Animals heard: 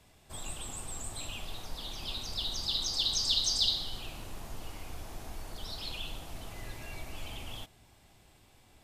Black-and-white Warbler, Ovenbird, Red-eyed Vireo, Wood Thrush